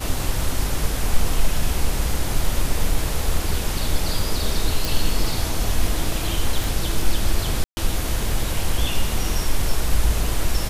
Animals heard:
Eastern Wood pewee, Ovenbird, Red-eyed Vireo